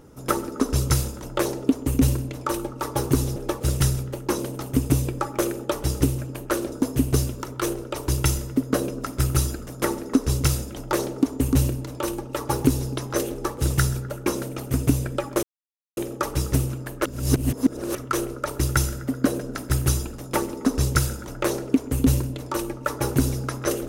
Psychedelic seven percussion loop
A simple 7/8 percussion loop of two frame drums and a bongo drum, with a peculiar "psychedelic" fx feeling (to my taste).
fx, bongo, frame-drum, groove, percussion, loop